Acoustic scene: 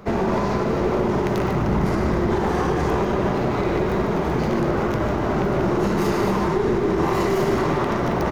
restaurant